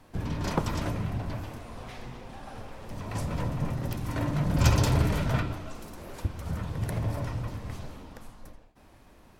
Books cart
Sound produced when you move the cart to carry library books. This sound was recorded in the library of UPF.
books, campus-upf, cart, library, UPF-CS13